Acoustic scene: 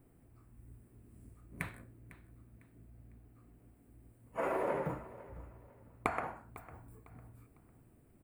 kitchen